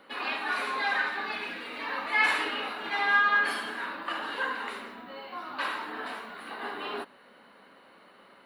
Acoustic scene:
cafe